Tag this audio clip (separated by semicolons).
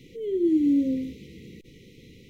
final; sonido